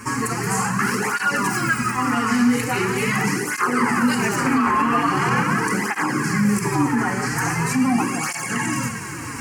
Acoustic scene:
crowded indoor